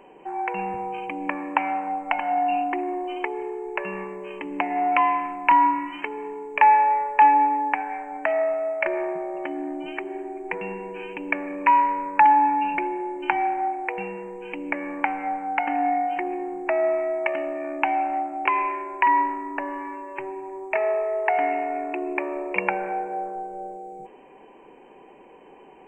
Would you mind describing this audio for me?
It's a mix of beautiful, relaxing, creepy, and ominous to me. YMMV.
Anyway, what you could use this for:
-BGM
-a music box sound
-come up with your own idea. I've ran out.